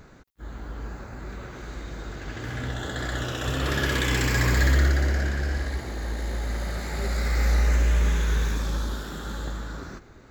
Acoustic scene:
residential area